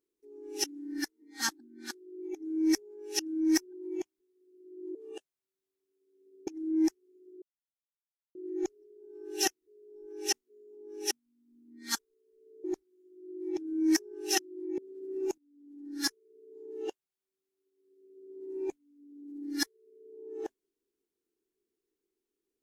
Made by playing a funky little coconut instrument I purchased off a beach vendor in the Philippines and then reversing in Audacity.